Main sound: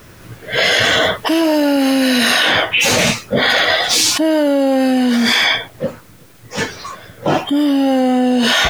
sigh